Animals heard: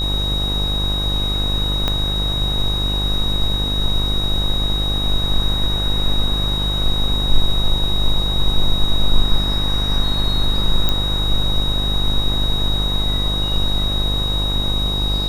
Black-throated Green Warbler, Hermit Thrush, Ovenbird